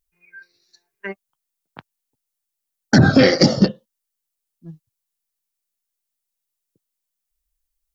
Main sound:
cough